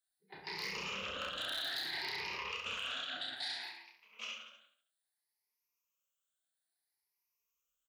A short burst of falling blocks. Based upon a small pile of Jenga blocks falling on a hollow wooden floor.
block, falling, 252basics, bricks, pile, brick, collapsing, blocks